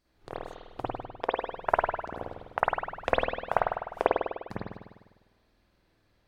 Moving, female steps.